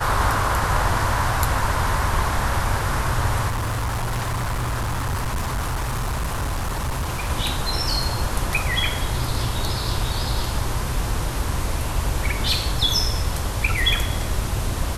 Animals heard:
Common Yellowthroat, Gray Catbird